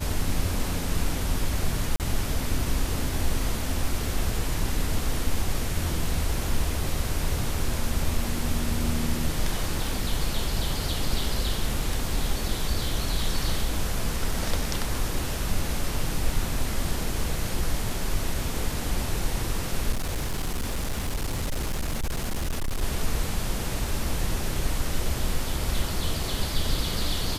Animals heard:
Ovenbird